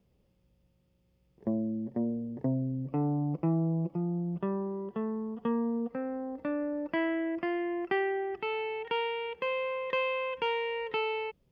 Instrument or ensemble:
electric guitar